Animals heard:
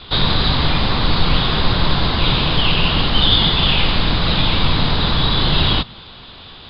Blackburnian Warbler, Red-eyed Vireo, Scarlet Tanager, Veery